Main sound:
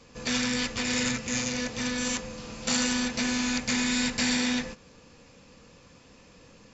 slide rail